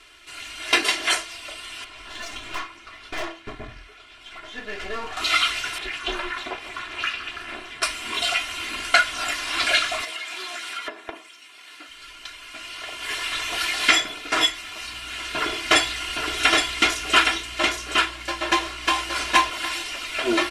washing dishes 241210
24.12.2010: between 15.00 and 20.00. christmas eve preparation sound. my family home in Jelenia Gora (Low Silesia region in south-west Poland).
washing dishes sound.
christmas, domestic-sounds, wash, washing, water